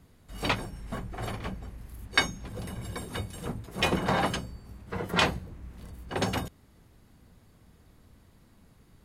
Metal handling bars in container 1
Metal handling bars in container
handling, container, Metal, bars